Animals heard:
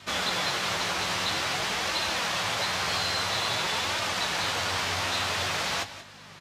Black-capped Chickadee, Ovenbird, Red Crossbill